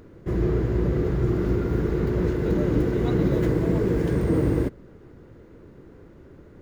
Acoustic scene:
subway